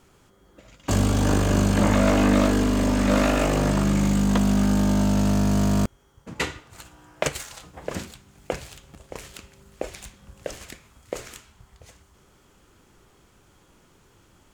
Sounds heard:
coffee machine, footsteps